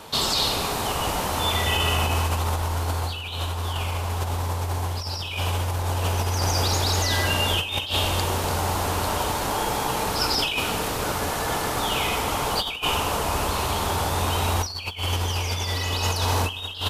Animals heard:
Chestnut-sided Warbler, Eastern Wood pewee, Red-eyed Vireo, Veery, Wood Thrush